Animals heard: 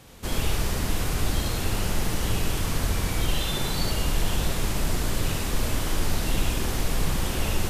Hermit Thrush, Red-eyed Vireo